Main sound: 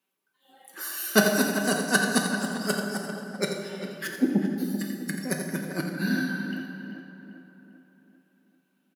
laughter